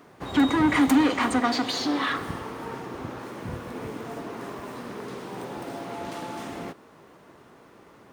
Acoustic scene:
subway station